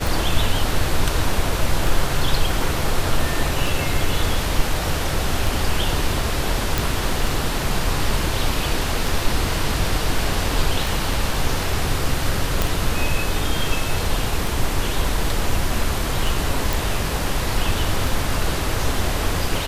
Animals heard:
Hermit Thrush, Red-eyed Vireo